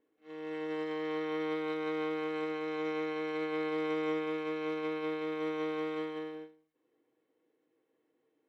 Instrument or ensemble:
viola